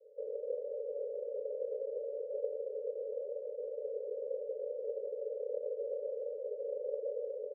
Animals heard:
American Robin, Black-throated Blue Warbler, Eastern Wood pewee, Ovenbird, Red-eyed Vireo